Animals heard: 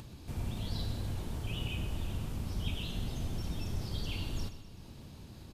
Indigo Bunting, Red-eyed Vireo